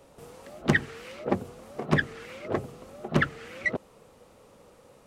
car windshield wipers seamless loop 1 fast
New car windshield wiping sounds. Fast variation. Seamless loop.
Recorded with Edirol R-1 & Sennheiser ME66.